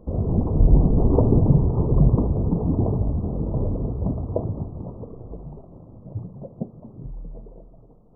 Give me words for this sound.
Simulated underwater landslide, made from my Ploppy_1 to 4 series field-recordings.
submerged-quake, earthquake, earth, bubble, quake, tecktonic, tsunami, foley, titanic, sinking, water